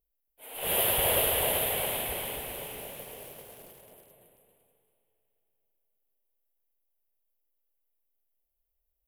Water Puddle Splash
The artificial sound of a carwheel going through a rain puddle. Car sounds sold separately.
Could also be the sound of a single wave.
I made this just to try out a new compositing technique. More practice needed...
Its not perfect, but if you or anyone find it useful, I'll be extremely happy!
At least I get a participation ribbon... right? Right??
Personal note:
This is my first sound to pass 100 downloads. It might not be the world's most impressive milestone, but as someone who loves to manipulate, and play with sound, as well as give others the resources to create something creative of their own, it truly means alot to me. Knowing that over 100 people at this point, found my creation useful in some way, brings great joy to me. I wish you all good luck in your various exciting projects.
Take care, and stay creative.
(Milestone passed on 18th of May/2021)
car, ocean, wheel, waves, shore, beach, composite, puddle, splash, water, wave, rain, sea